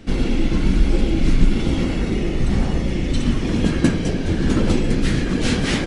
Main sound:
train